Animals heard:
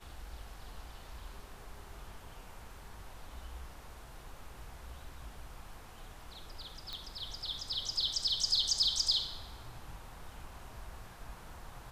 Ovenbird